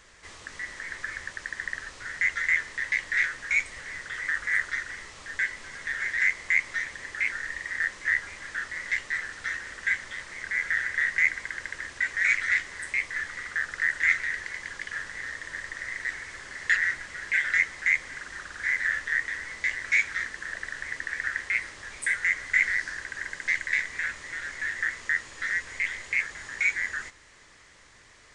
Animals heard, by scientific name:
Boana bischoffi